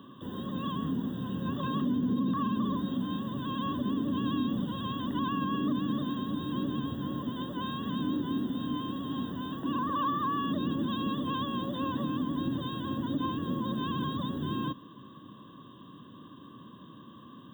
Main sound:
mosquito